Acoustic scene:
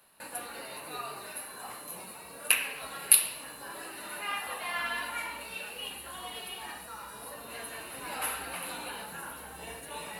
cafe